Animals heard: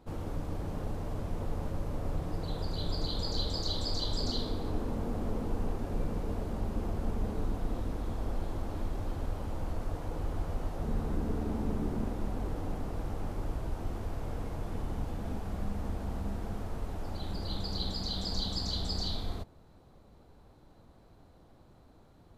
Hermit Thrush, Ovenbird